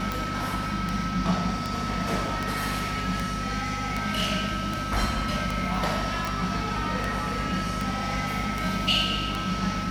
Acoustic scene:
cafe